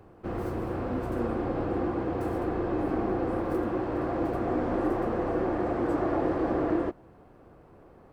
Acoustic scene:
subway